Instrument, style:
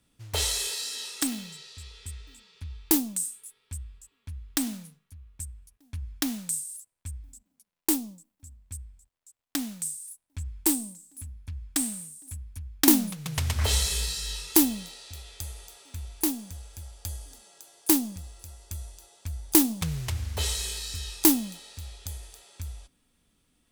drum kit, blues